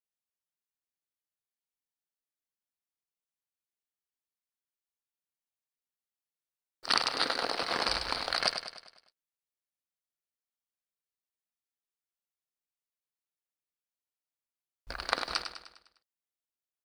close mic, crackling wrapping paper
bone, horror, crackling